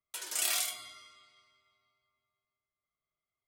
mar.gliss.resbars.updn2
Sample of marimba resonance pipes stroked by various mallets and sticks.